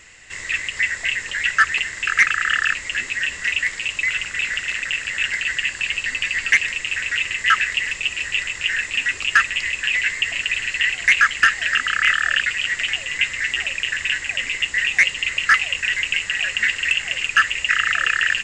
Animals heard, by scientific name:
Boana bischoffi, Elachistocleis bicolor, Leptodactylus latrans, Physalaemus cuvieri, Sphaenorhynchus surdus